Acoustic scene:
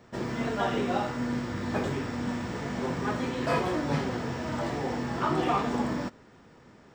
cafe